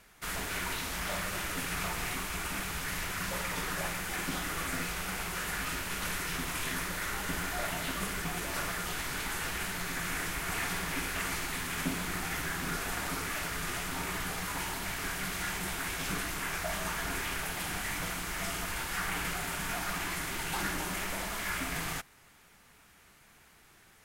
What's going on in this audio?
Nolde Forest - Water In Spring House
Water flowing inside a spring house along the Watershed Trail in Nolde Forest, Mohnton, PA.
Recorded with a Tascam PR-10.
field-recording, flowing, nolde-forest, spring, water